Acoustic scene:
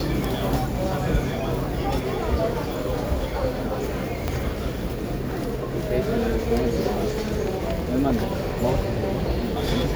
crowded indoor